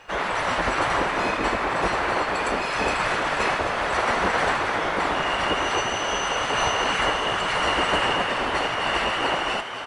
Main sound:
drip